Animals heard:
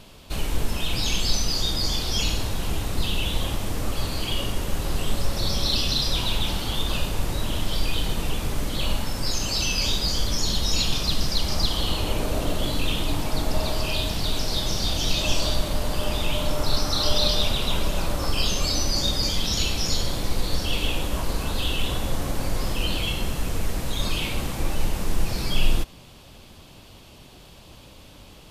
Indigo Bunting, Mourning Warbler, Ovenbird, Red-eyed Vireo